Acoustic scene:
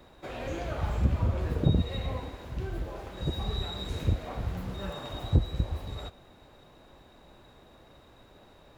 subway station